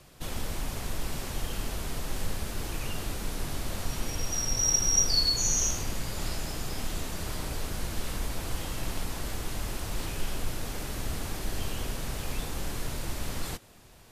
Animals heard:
Black-throated Green Warbler, Northern Parula, Red-eyed Vireo